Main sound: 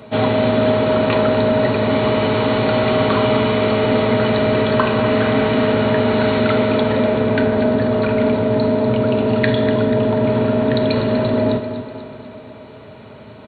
pump